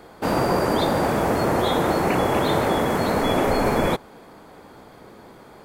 what midnight sounds like
Spring night with brids chirping in the forrest and a waterfall in the background. A little loud on the recording.
birds, night, Spring, waterfall